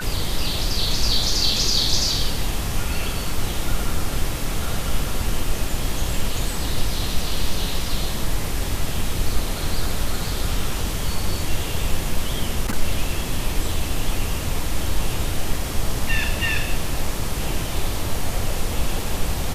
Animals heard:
Black-throated Green Warbler, Blackburnian Warbler, Blue Jay, Ovenbird, Red-eyed Vireo